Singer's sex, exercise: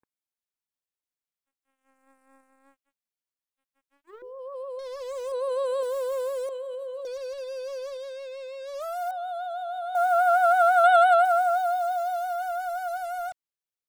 female, long tones